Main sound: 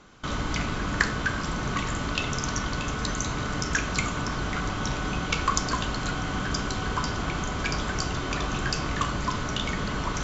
pump